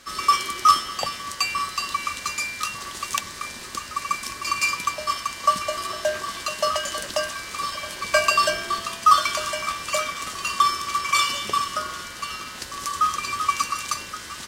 goat-bells
field-recording goat bells ambient
recorded with sony 1000 dv camcorder
in kalamata Greece